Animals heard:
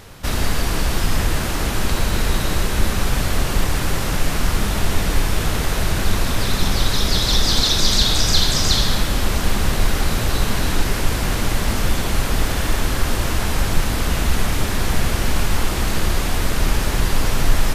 Ovenbird, Winter Wren